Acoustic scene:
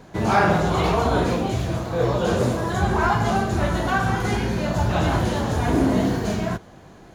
restaurant